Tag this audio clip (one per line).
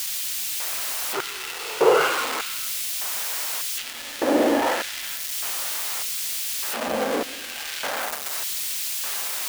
Creature
Beast
Growling
Monster
Animal
Growl